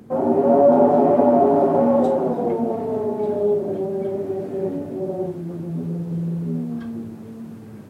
spooky wind 4
Wind sound recorded with oktava mc012->AD261->zoom h4n
horror, night, recording, spooky, tube, wind